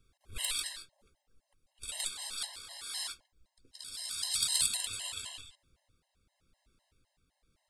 B4 curtain-opening
opening and closing the curtain inside a room
close, curtain, open